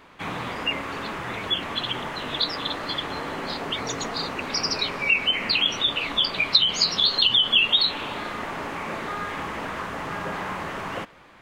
Atmo - Fechenheimer Ufer im Mai
..it's June. Maybe on the other side of the river, outside of the citie's center, we can find some place, where we're safe from the traffic noise and the irritation of everyday's business? We can hear the birds a little clearer, but half a mile away there's some funfair in process.
Recorded in stereo, live and on location in Offenbach am Main.
Atmo, city-border, field-recording, funfair, nature, picknick, riverside, rural, Stadtatmo